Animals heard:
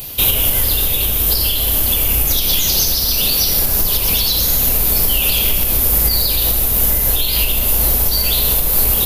Black-throated Blue Warbler, Canada Warbler, Red-breasted Nuthatch, Red-eyed Vireo